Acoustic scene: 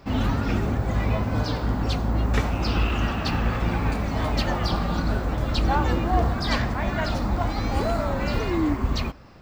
park